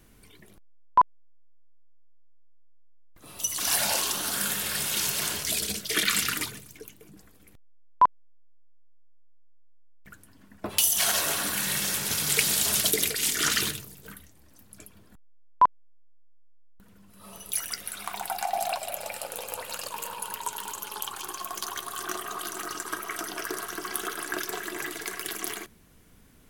Filling cup up with water
catering, restraunt, stereo